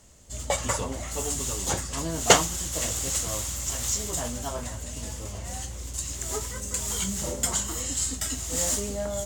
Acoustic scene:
restaurant